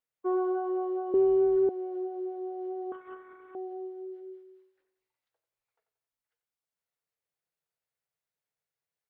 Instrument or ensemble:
tenor saxophone